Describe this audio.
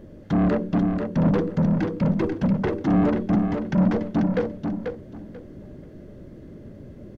Zulu 70 D BUBBLE 01
Reggae rasta Roots